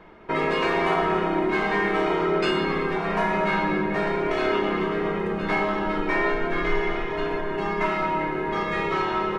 Church Bells
ringing, cathedral, church-bells, church, bells